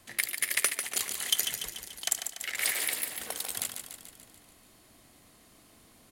perc-legostore-helsinki
Lego store noises in Helsinki, recorded at Zoon H4n. This sound was editing & posprocessed.